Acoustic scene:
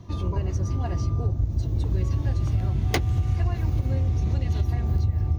car